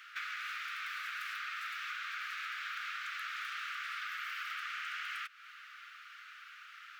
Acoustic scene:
subway